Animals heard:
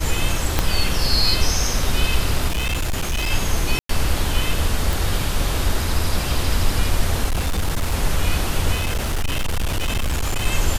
Black-throated Blue Warbler, Blackburnian Warbler, Brown Creeper, Dark-eyed Junco, Red-breasted Nuthatch, Red-eyed Vireo